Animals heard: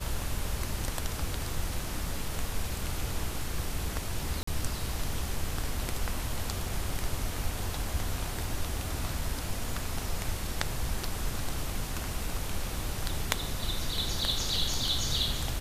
Black-throated Blue Warbler, Brown Creeper, Ovenbird